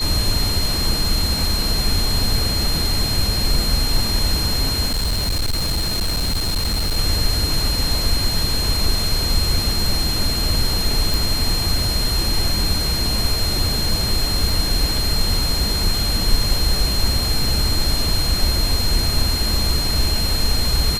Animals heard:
Winter Wren